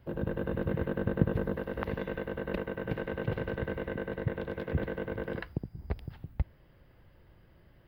Recording of a steam iron in use